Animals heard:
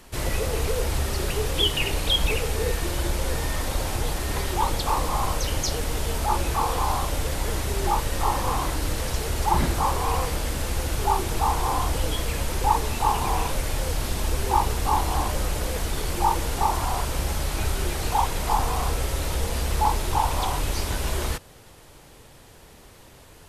Common Bulbul